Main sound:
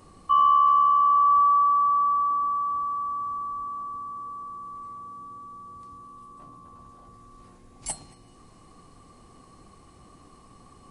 bell